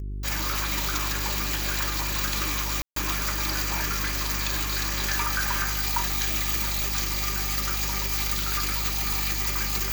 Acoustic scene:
restroom